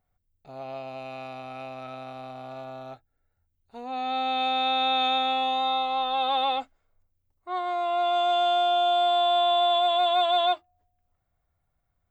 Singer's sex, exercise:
male, long tones